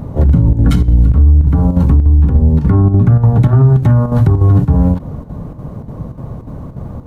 Double bass
notes, string-instrument, acoustic, strings, instrument, rocknroll, cello, bass, string, violoncello, classical, pluck, note, music, stringed-instrument, E, scale, pizzicato, double